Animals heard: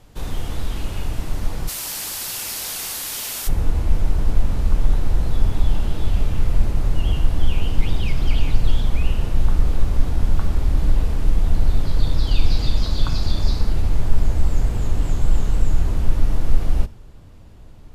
Black-and-white Warbler, Chestnut-sided Warbler, Ovenbird, Scarlet Tanager, Veery